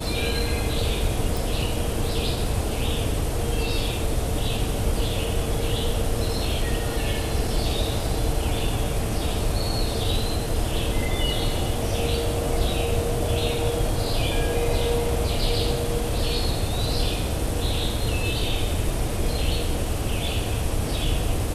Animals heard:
Eastern Wood-Pewee, Red-eyed Vireo, Wood Thrush